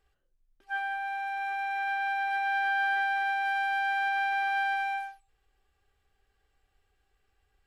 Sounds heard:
wind instrument and woodwind instrument, musical instrument, music